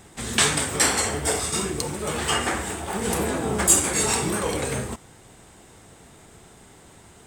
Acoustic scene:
restaurant